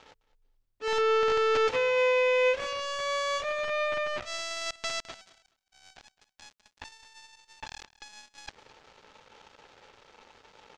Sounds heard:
bowed string instrument, musical instrument, music